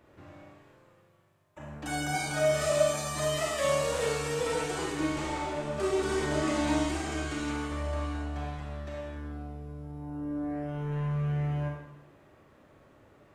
The Roland D-50's Sitar test.
Roland, Sitar